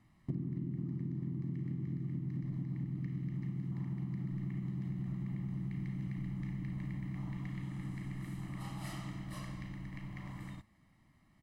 Balloon burst 4 at NationalTheatret Stasjon, Oslo
balloon, flutter-echo, norway, oslo, sound-sculpture, train-station